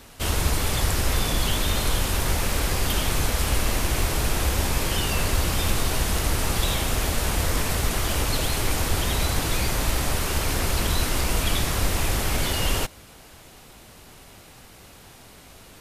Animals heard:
Cassin's Vireo, Hermit Thrush